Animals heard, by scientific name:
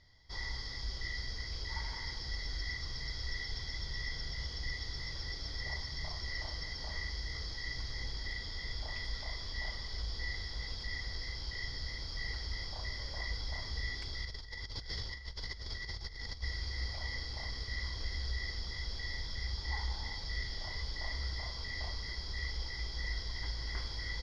Boana albopunctata, Boana lundii